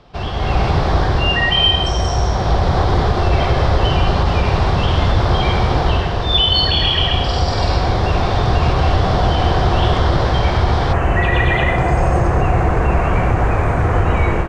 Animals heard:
American Robin, Wood Thrush